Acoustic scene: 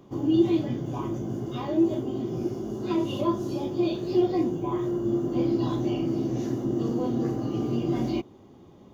bus